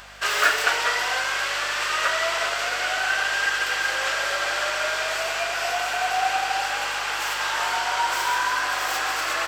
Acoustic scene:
subway